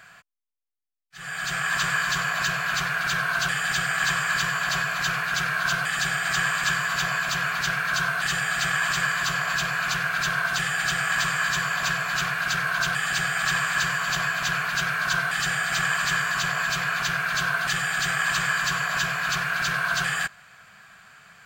15 inside engine of spaceship
Inside engine of spaceship
scifi, spaceship, engine